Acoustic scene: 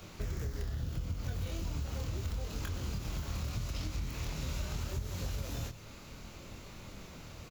residential area